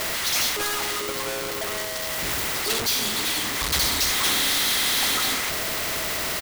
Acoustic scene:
elevator